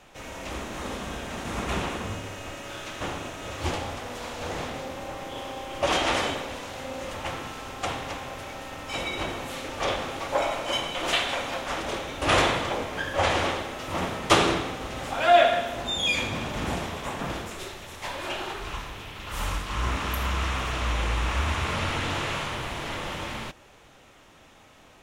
garbage.coll.serv.DS70P
truck approaching from right, rubbish containers slamming, voices,
glasses, one shout, and truck going away. Recorded with Sony stereo DS70P and iRiver iHP120/ por la derecha llega un camion, contenedores de basura golpeando, voces, cristales, un grito, y camion que se aleja
streetnoise, sevilla, city, lorry, rubbish, truck